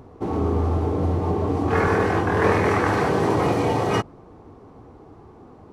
A stereo field-recording of an industrial, engine powered arboricultural wood chipper. There is also a chainsaw at the end. Some echo from surrounding rock outcrops. No fade in or out so as to loop. Zoom H2 front on-board mics.